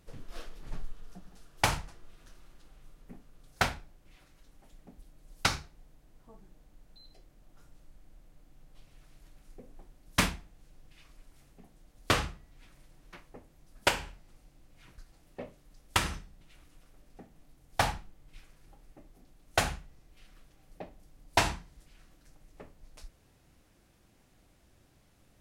Minced meat preparation for burgers, cooking, kitchen chores
cooking, meat, minced, preparation, stressed